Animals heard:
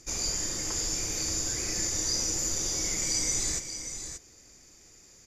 Hauxwell's Thrush